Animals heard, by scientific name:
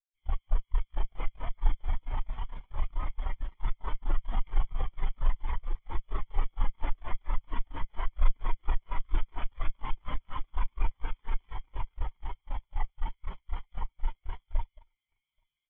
Pholidoptera stankoi